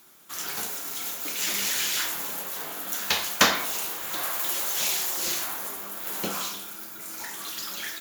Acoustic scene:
restroom